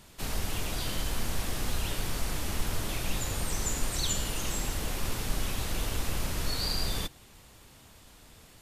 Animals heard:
Blackburnian Warbler, Blue-headed Vireo, Eastern Wood pewee, Red-eyed Vireo